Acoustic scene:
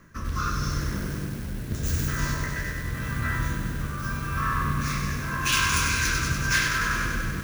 elevator